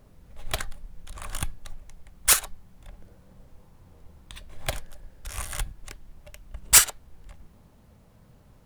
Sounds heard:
camera, mechanisms